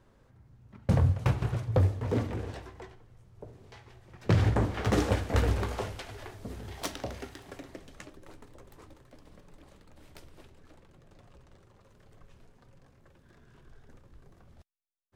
trash can plastic bin kick over angrily and bounce on pavement gritty garbage fall out